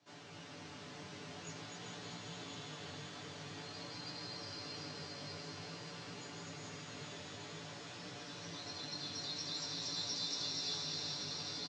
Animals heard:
Black-capped Chickadee, Black-throated Green Warbler, Ovenbird, Yellow-rumped Warbler